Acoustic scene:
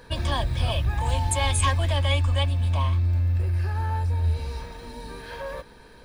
car